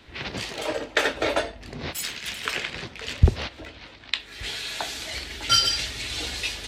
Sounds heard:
cutlery dishes, running water